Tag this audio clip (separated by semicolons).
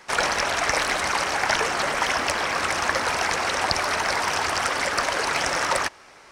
river; shallow; stream; traffick